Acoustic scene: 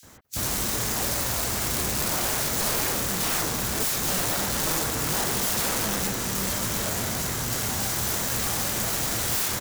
restaurant